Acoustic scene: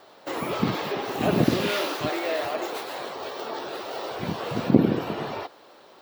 residential area